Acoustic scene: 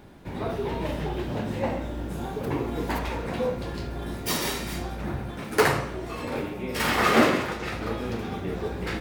cafe